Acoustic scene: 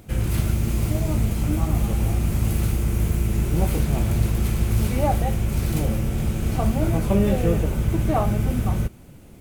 bus